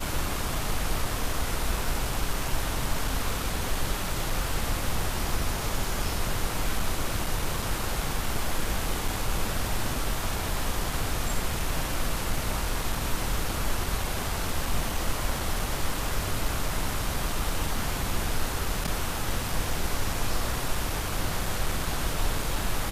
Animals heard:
Northern Parula